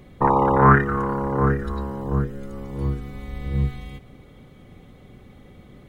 jewish harp time stretch
the sample was stretched so as to have a duration twice as long as the original, resulting in a weak, "warbly," less precise timbre.